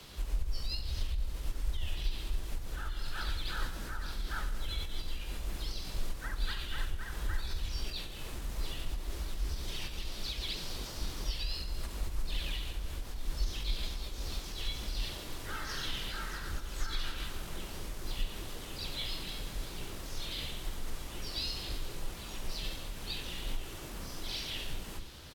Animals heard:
American Crow, Ovenbird, Red-eyed Vireo